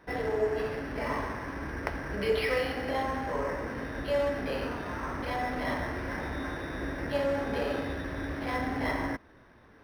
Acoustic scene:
subway station